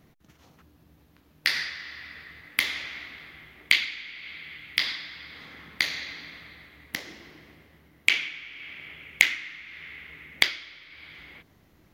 snapping in stairway
Fingersnapping in a stairway with a lot of echo